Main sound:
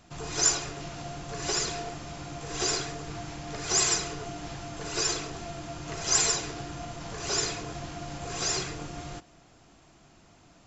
slide rail